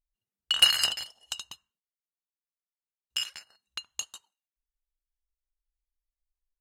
Glass Bottles 03
Small pile of glass bottles clinked together.
CAD E100S > Marantz PMD661
glass-bottle, glass-bottles